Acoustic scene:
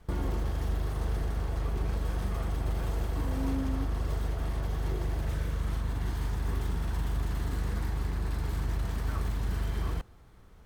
bus